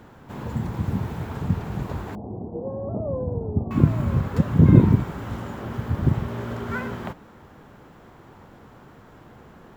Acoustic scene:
residential area